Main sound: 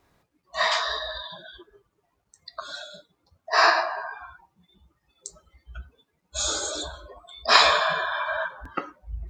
sigh